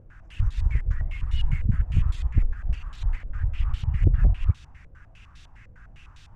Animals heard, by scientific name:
Pseudochorthippus parallelus